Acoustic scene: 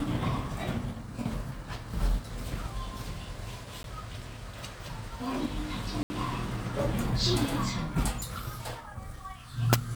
elevator